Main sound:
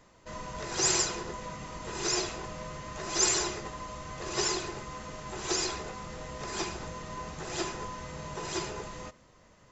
slide rail